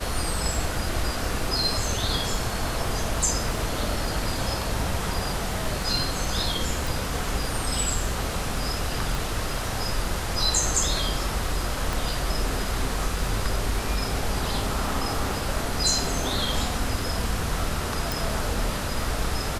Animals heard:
Buff-throated Saltator, Orange-billed Nightingale-Thrush